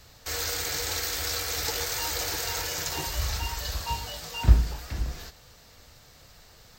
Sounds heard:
bell ringing, footsteps, running water